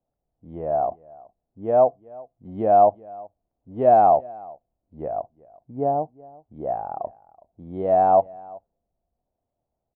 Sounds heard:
male speech and man speaking, speech, human voice